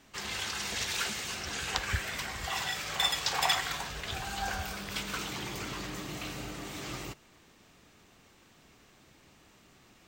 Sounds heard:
cutlery dishes, running water